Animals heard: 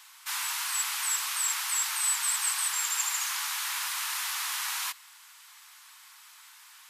Golden-crowned Kinglet